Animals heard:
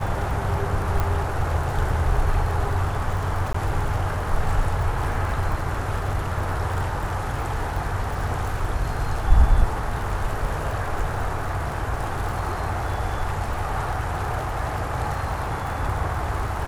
Black-capped Chickadee